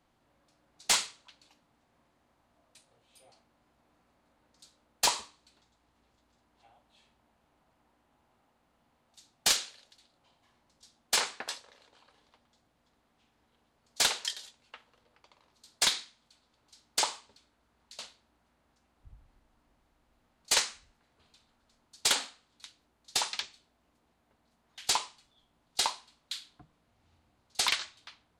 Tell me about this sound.
Shooting a raquetball with the 15XT recorded with DS-40.